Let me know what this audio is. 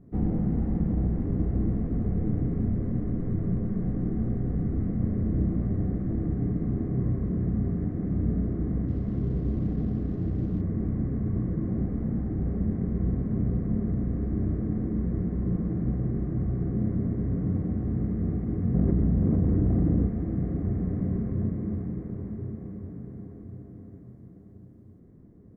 Result of a Tone2 Firebird session with several Reverbs.
drone, reverb, ambient, dark, atmosphere, experimental